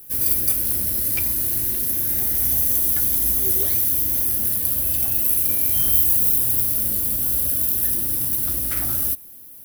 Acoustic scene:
crowded indoor